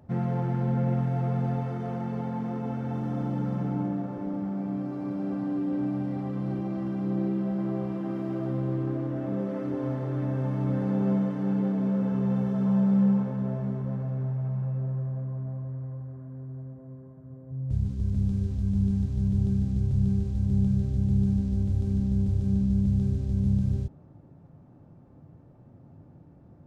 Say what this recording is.
Need some non-intrusive dreamlike music for your space footage or documentary?
Perhaps you'll find use of this track then.
Fun fact: 'stasis' is a very unknown musical term referring to a
composition that changes and progress really slow and minimally. Like this
UPDATE: Thank you very much to the community for a star rating